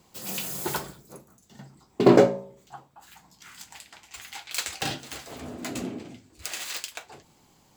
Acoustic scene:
kitchen